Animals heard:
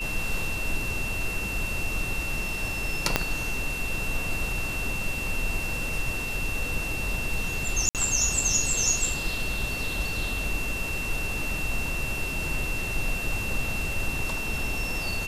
Black-and-white Warbler, Black-throated Green Warbler, Ovenbird